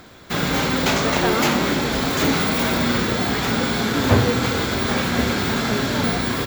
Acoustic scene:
cafe